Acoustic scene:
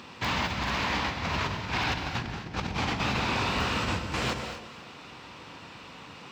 street